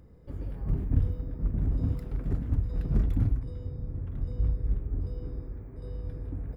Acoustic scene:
car